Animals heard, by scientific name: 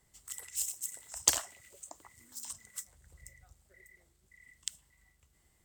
Oecanthus fultoni